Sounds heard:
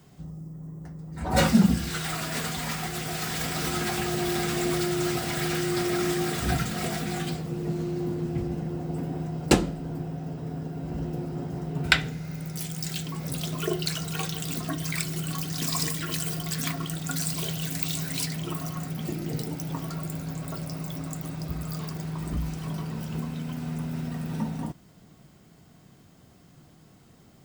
running water, toilet flushing